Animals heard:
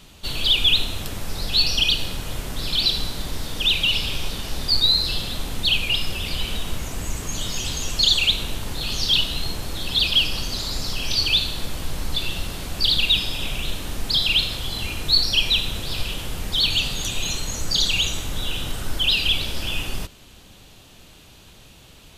Black-and-white Warbler, Chestnut-sided Warbler, Eastern Wood pewee, Red-eyed Vireo